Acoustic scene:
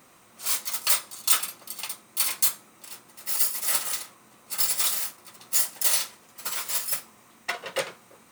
kitchen